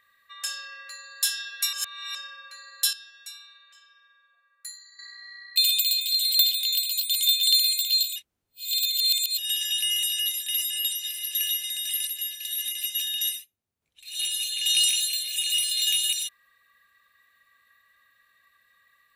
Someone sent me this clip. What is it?
Various Sounds of a glockenspiels and jingle bells made by dusan Petko from Slovakia. Recorded in his workroom. Zoom H1.
slovakia, jingle-bells